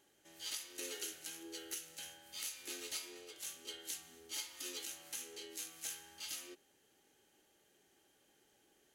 I've record my play on berimbau for some time. Recorded on Tascam Dr07MKII.
berimbau, string